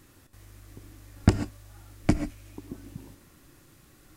Hitting sound effect! :D
punch, hitting, hit